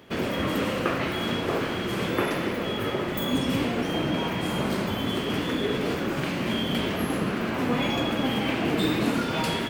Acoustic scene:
subway station